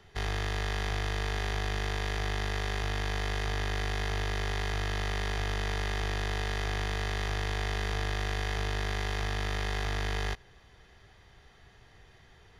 taken fast
noise, harsh, synth, synthesizer, modular